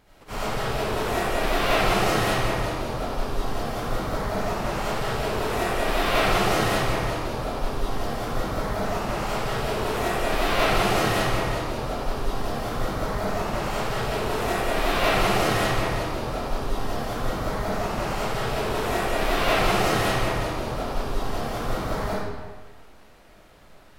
Rhythm sencer
noise, rhythm, sound, train